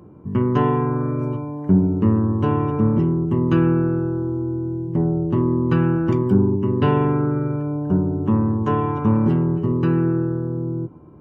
This sound is a solo classical guitar rhythm. It can also be used as a loop.